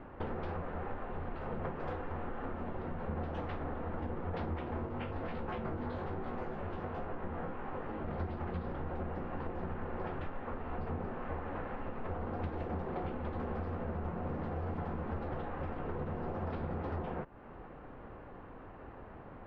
Shower in small bathroom recorded from doorway 5 feet away with shower curtain closed into a metal bathtub using a Sterling Audio ST51 condenser mic. Hand used to vary water flow to simulate actual bathing.
ambient, bathing, bathroom, plumbing, shower, water